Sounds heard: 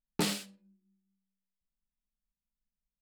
snare drum, drum, percussion, musical instrument, music